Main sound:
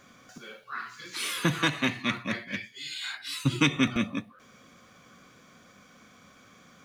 laughter